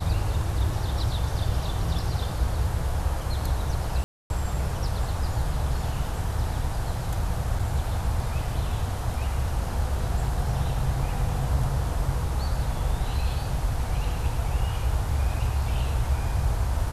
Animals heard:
American Goldfinch, Eastern Wood-Pewee, Great Crested Flycatcher, Ovenbird